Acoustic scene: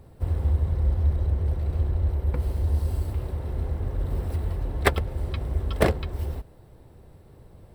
car